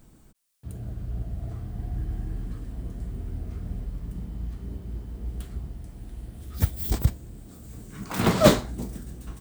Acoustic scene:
kitchen